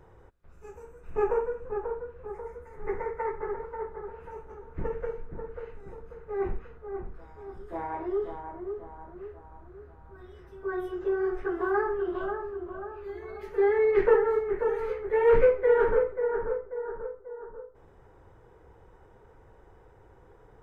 Ghost child crying
I recorded my voice and adjusted the pitch to sound like a child. Hopefully it can be useful to someone's project, but unfortunately it's very specific.